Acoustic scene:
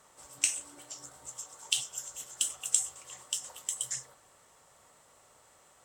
restroom